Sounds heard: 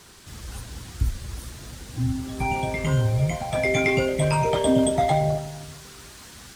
phone ringing